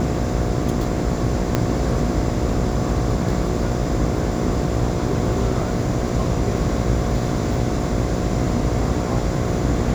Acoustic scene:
subway